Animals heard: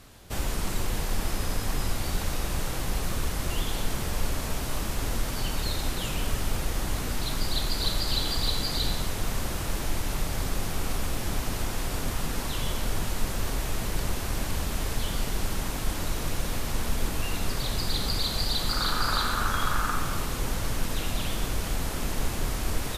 Black-throated Green Warbler, Blackburnian Warbler, Blue-headed Vireo, Hairy Woodpecker, Ovenbird